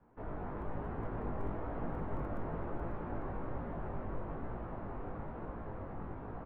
A 10 second pink noise wave generated using Audacity. Brown noise/red noise/random walk noise, is the kind of signal noise produced by Brownian motion, (Discovered by Robert Brown in 1827)